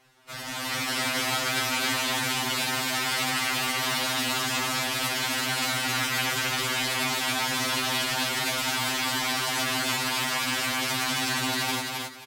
Close mic recording of a small river ford in UK